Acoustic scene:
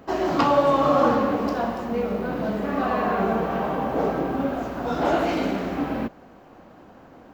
crowded indoor